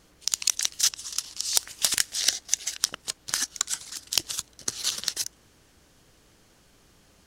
Recorded CandyWrapper02
Opening up some candy from the wrapper.
candy, wrapper